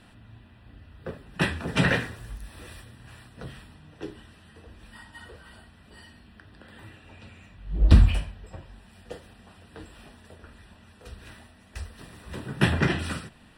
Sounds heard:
cutlery dishes, door open close, footsteps